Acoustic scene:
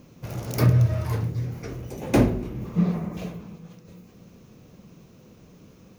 elevator